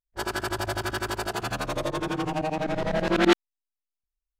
Transformer Transition
This sound is similar to the sound effects from the transformers movies.
Cool, From, HD, Movie, NIce, Robotic, Robots, Sound, Transformer, Transformers, Transitions